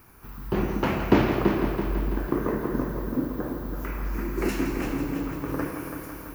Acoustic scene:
elevator